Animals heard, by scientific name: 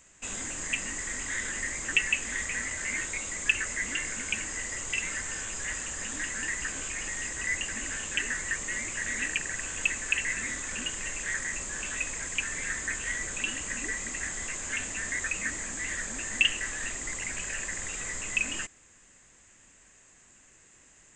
Boana bischoffi, Leptodactylus latrans, Sphaenorhynchus surdus